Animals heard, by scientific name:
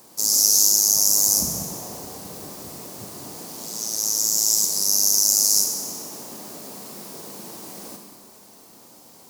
Stenobothrus nigromaculatus